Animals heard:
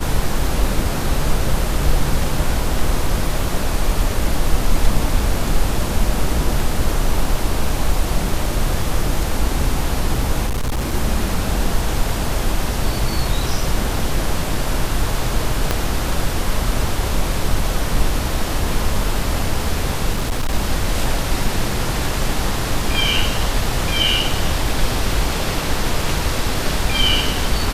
Black-throated Green Warbler, Blue Jay